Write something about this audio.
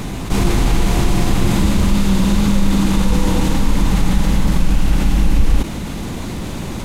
I-96 east in Novi, MI, hot summer evening just after a downpour, wet road, semi-truck in the next lane.
Recorded with a Tascom DR-05.